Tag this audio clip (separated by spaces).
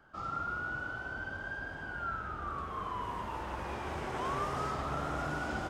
traffic street road city car cars noise